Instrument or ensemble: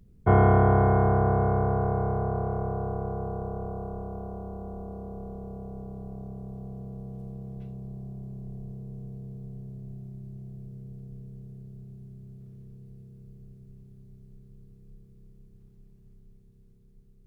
grand piano